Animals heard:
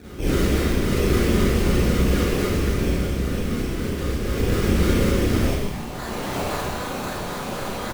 Ovenbird, Red-eyed Vireo